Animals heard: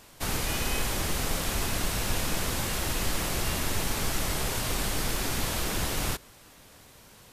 Golden-crowned Kinglet, Red-breasted Nuthatch